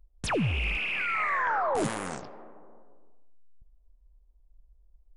FX failed spell
The sound of a magic spell failing.